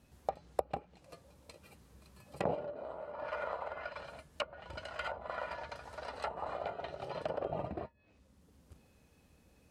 Rolling Can 02
Sounds made by rolling cans of various sizes and types along a concrete surface.
aluminium, can, roll, rolling, steel, tin, tin-can